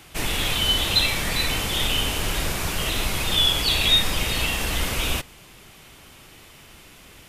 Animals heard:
American Robin, Hermit Thrush